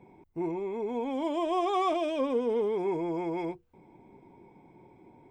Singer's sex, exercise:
male, scales